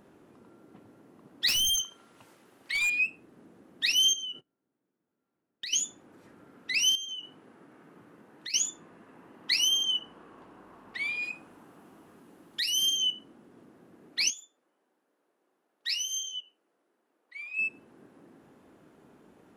FX - piar pajaro domestico